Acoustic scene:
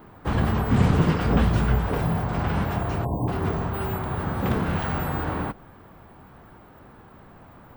bus